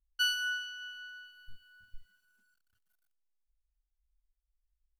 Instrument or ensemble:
psaltery